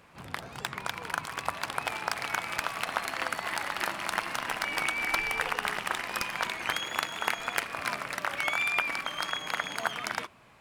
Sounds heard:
applause, human group actions